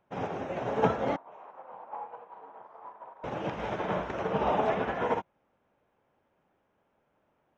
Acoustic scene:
crowded indoor